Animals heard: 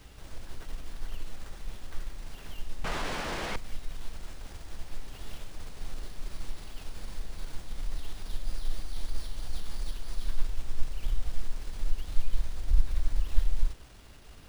Ovenbird, Red-eyed Vireo